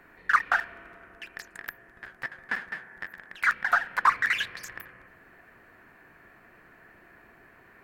NKLD Harvestman
Created and formatted for use in the Make Noise Morphagene by Noah Kalos and Lewis Dahm.
Dual mono textures, tones and noise birthed by The Harvestman Eurorack modules, with Doepfer Spring Reverb.
eurorack, mgreel, reverb, texture, the-harvestman